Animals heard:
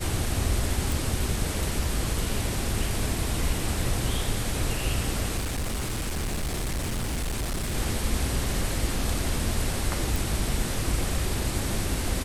Scarlet Tanager